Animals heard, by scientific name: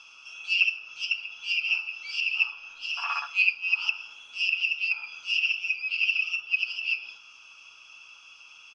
Dendropsophus minutus, Dendropsophus nanus, Phyllomedusa sauvagii, Pithecopus azureus, Scinax fuscovarius